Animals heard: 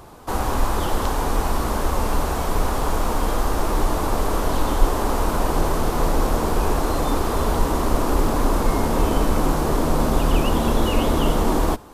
Hermit Thrush, Purple Finch